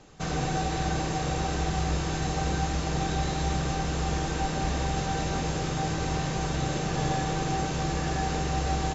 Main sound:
fan